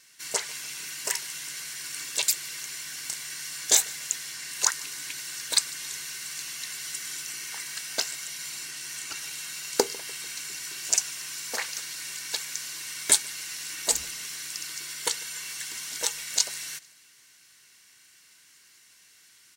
Blood Splishes 1
Just a sink and some hands. Tell me what you think! Recorded with ATR-55
decapitated, goop, gush